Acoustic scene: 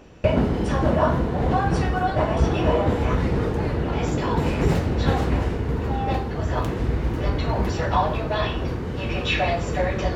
subway